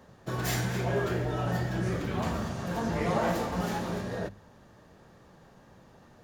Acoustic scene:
restaurant